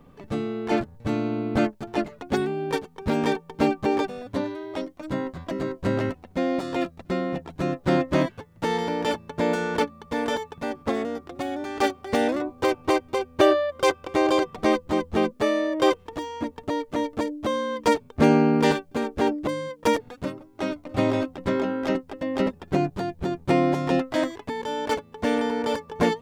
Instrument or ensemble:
acoustic guitar